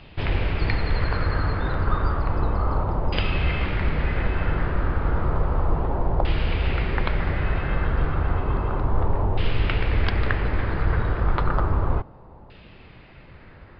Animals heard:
American Crow, Red-breasted Nuthatch, White-breasted Nuthatch, Winter Wren